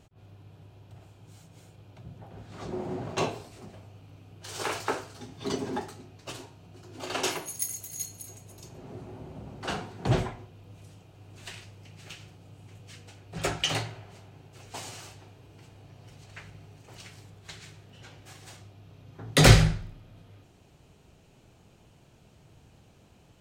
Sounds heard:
door open close, footsteps, keychain, wardrobe drawer open close